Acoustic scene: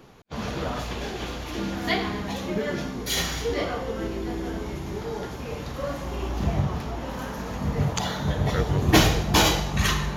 cafe